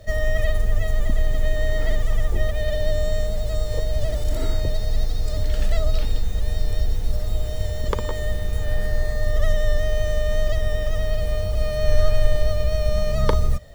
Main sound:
mosquito